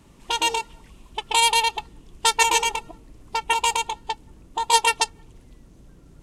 Trumpeter Swans fly land splash loud calls 2pm TTP A 190401
Trumpeter Swans land on water and make distinctive honking calls. Homemade parabolic with EM172s.